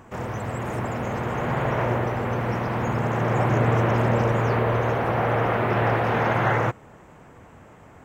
20160610 passing.copter.forest
Helicopter makes two passes, forest ambiance in background. Sennheiser MKH 60 + MKH 30 into Tascam DR-60D MkII recorder. Decoded to mid-side stereo with free Voxengo VST plugin